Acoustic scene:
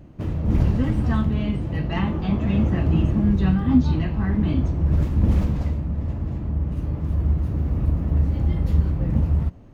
bus